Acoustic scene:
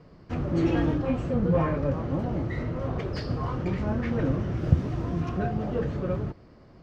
subway